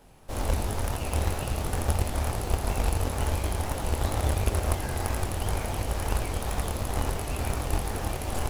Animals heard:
American Robin, Wood Thrush